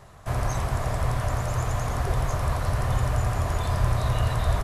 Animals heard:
Black-capped Chickadee, Song Sparrow